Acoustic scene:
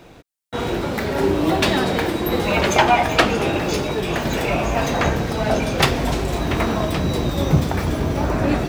subway station